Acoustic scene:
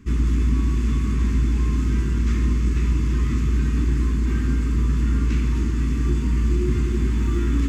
cafe